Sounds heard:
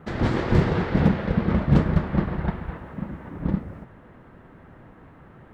thunder, thunderstorm